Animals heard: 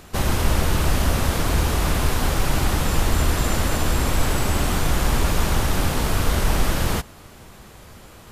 Golden-crowned Kinglet